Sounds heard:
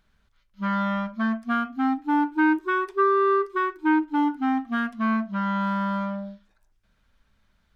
wind instrument and woodwind instrument, musical instrument, music